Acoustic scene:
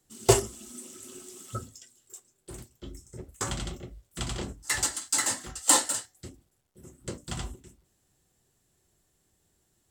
kitchen